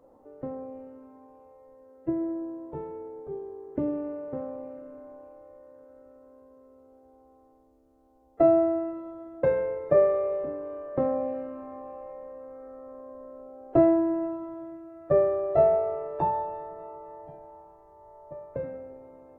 22. Música ambiente
Ambience music relaxing
ambience, music